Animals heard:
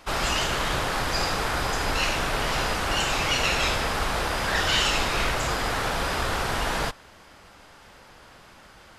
Crimson-fronted Parakeet